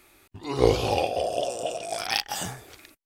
Burp Monster Zombie groan moan
Okay to be fair, it is a burp, but when you cut off the ending when i take a breath it will be easily usable for a zombie sfx.
I had a lot of fun while recording it. Haha~
moaning, groan, Burp, monster, moan, undead